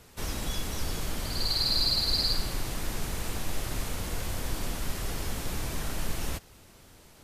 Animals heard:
Blackburnian Warbler, Hermit Thrush, Nashville Warbler, Pine Warbler